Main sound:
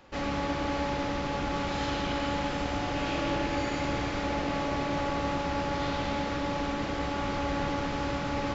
fan